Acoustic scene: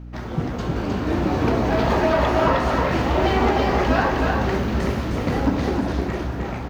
crowded indoor